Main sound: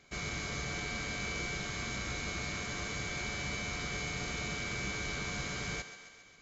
pump